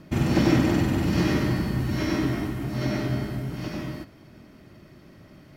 this is a drone i made (it has quivers in it, though) to simulate
someone breathing and shivering; made with Adobe Audition and Native
Instruments Reaktor
hook, electronic, drone, sustained, processed, loop